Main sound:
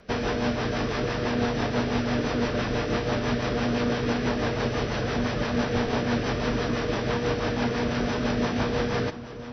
fan